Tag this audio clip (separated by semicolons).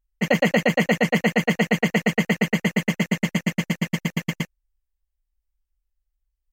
creepy; giggle; glitch; horror; laugh